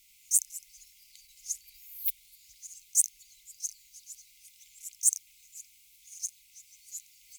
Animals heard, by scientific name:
Psorodonotus macedonicus